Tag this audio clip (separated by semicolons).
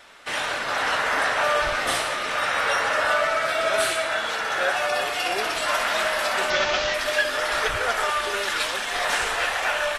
jeanne; street; festival; poznan; simone; crowd; performance; poland; malta; theatre